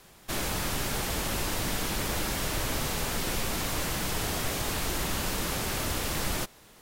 5 minutes of pink noise
testing-purpose, pink, tone, noise